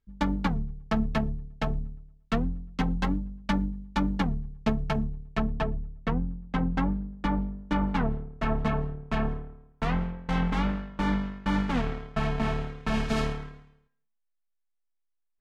Dirty Lead Synth F (128 BPM)
Dirty Lead Synth house electro club F (128 BPM)
club, BPM, electro, Lead, Synth, F, Dirty, house, 128